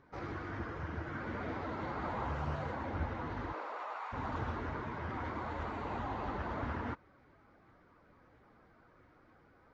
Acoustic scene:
street